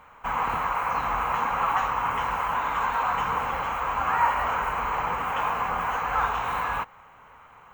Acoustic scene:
park